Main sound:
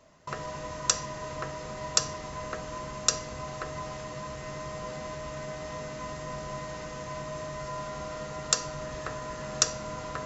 valve